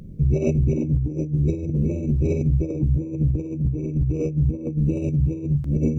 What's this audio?
Humming Magical Orb
Magical Humming Ambiance.
background-noise, dnd, dragons, dungeons, dungeonsanddragons, hum, humming, magic, opening, orb, portal, spell, warp, warped